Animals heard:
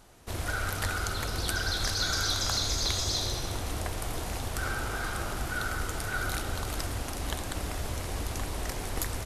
American Crow, Ovenbird